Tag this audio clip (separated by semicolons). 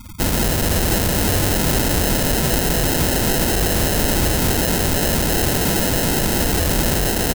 binaural; field-recording; street; szczecin; background-sound; ambience; passing-cars; diy; zoom; people; city; cars; h2